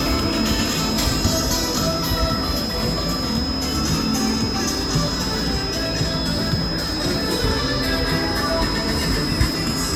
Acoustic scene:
street